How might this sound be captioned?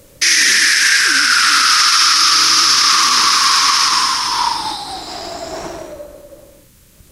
Woosh3 Dn 5b 135bpm
Downwards woosh
5 bars @ 135bpm
beatbox, creative, dare-19, loop